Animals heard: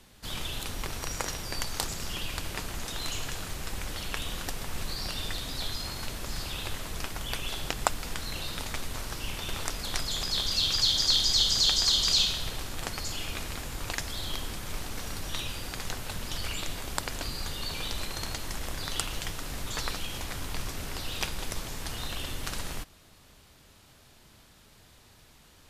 Black-throated Green Warbler, Eastern Wood pewee, Ovenbird, Red-eyed Vireo